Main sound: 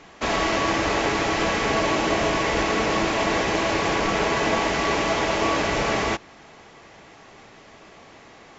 fan